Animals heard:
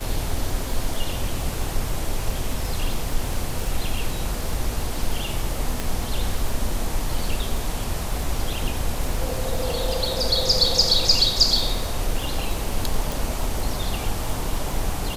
Eastern Wood pewee, Ovenbird, Red-eyed Vireo